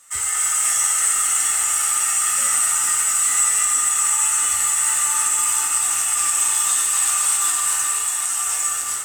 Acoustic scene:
restroom